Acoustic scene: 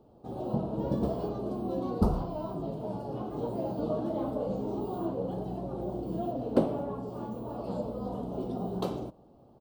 crowded indoor